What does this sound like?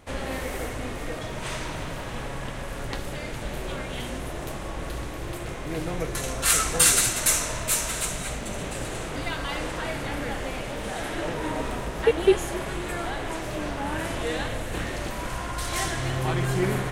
Walking through a shopping mall, in binaural audio. You can hear as I pass by people and shopping departments closing up shop. Some person goes beep beep for some reason at 15 seconds into the recording.
chatter, mall, ambiance, people, walking, spoken